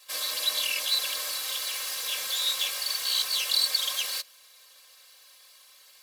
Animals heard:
Eurasian Skylark